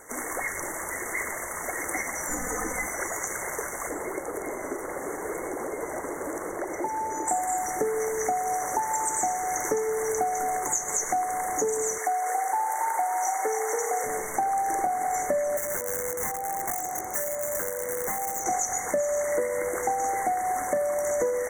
relaxation music #16
Relaxation Music for multiple purposes created by using a synthesizer and recorded with Magix studio.
I used sounds that aren't mine:
ambient, birds, creek, flow, flowing, harp, relaxation, relaxing, river, soft, stream, water